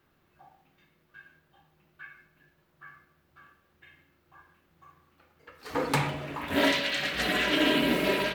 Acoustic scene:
restroom